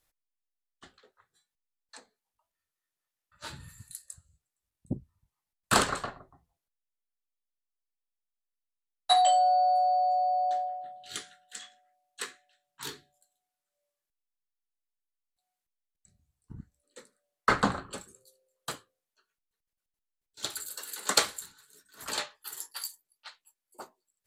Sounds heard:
bell ringing, door open close, keychain